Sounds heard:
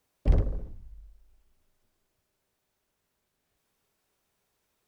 knock, door, domestic sounds and home sounds